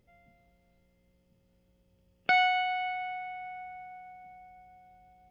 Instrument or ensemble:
electric guitar